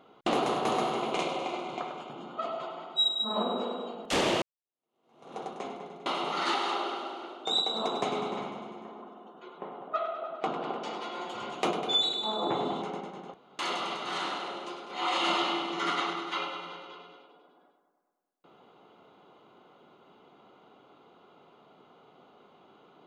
Element Earth
Stereo recording of a swinging, rusty gate. Recorded on an electret microphone.Has been processed with short stereo echoes